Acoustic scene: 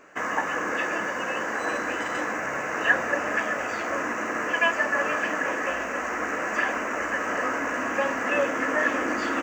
subway